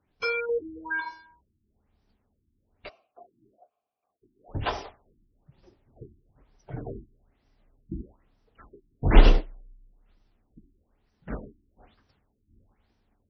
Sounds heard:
bell ringing, door open close, footsteps